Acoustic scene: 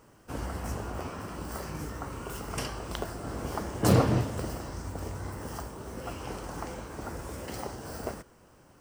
residential area